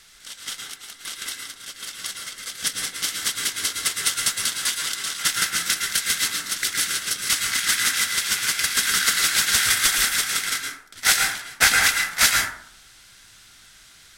Dropping some mad cash. I drop some coins on a metallic surface, move them, do things to them, unspeakable things.
Recorded with Zoom H2. Edited with Audacity.
money, crash, bash, metal, roll, h2, drop, bashing, zoom, smash, dime, pling, fall, zoom-h2, falling, coins, contact, nickle, rolling, metallic, metals, bling